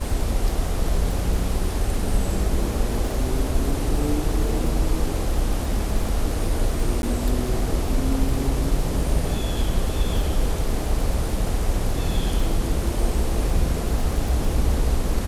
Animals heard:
Blue Jay